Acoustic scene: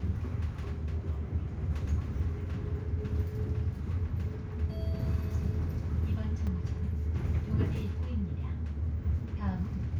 bus